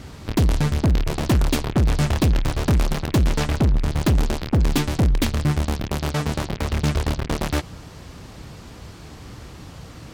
Synth Arpeggio 01
Arpeggio Loop.
Created using my own VSTi plug-ins